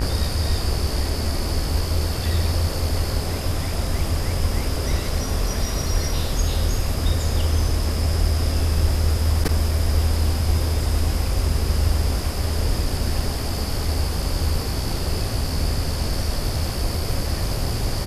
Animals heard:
Song Sparrow